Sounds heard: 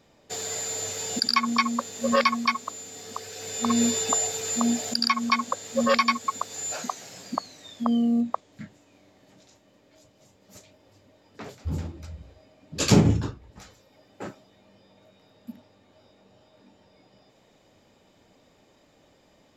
door open close, phone ringing, vacuum cleaner